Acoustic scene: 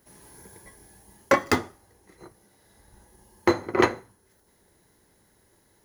kitchen